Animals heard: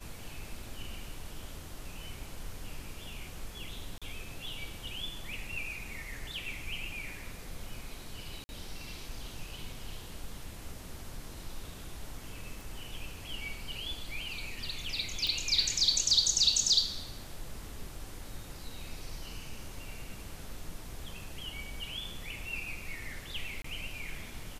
American Robin, Black-throated Blue Warbler, Ovenbird, Rose-breasted Grosbeak, Scarlet Tanager